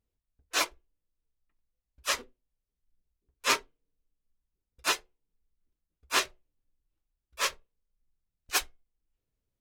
Balloon Creak Short Twist Multiple 2
Recorded as part of a collection of sounds created by manipulating a balloon.
Door, Floor, Close